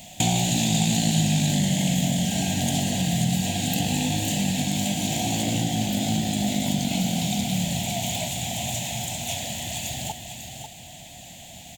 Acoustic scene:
residential area